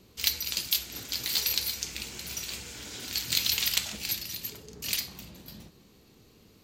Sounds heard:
keychain, running water